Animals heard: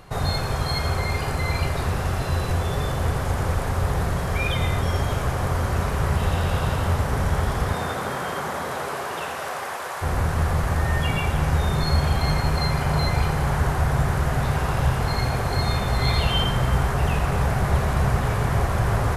Blue Jay, Wood Thrush